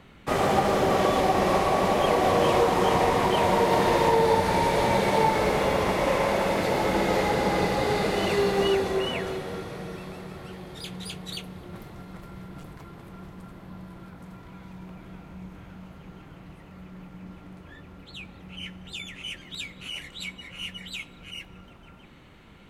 Recorded with Zoom H2N in 4CH Surround
Melbourne, Victoria, Australia
Suburban Train Passes
4CH, City, Surround, Train